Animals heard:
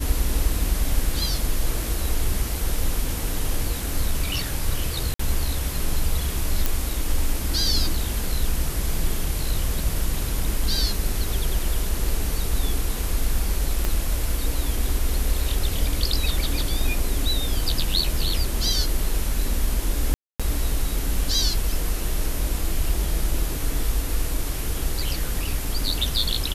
Eurasian Skylark, Hawaii Amakihi, Warbling White-eye